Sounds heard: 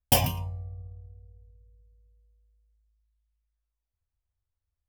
thump and thud